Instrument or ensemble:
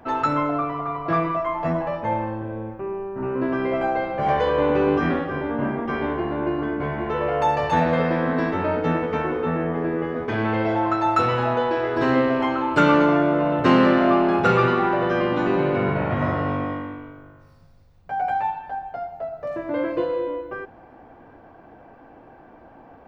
solo piano